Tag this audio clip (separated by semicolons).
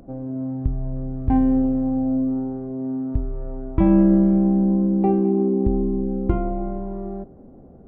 music; lullaby; sleep; mio; evening; relax; wurly; bed; falling-asleep; slow; child; dream; baby